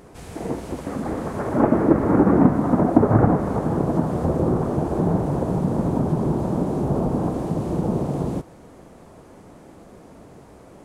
Some more nice thunderclaps from the same storm.
1:18 - Recorded July 1988 - Danbury CT - EV635 to Tascam Portastudio.
field-recording, soundeffect, thunder, thunderstorm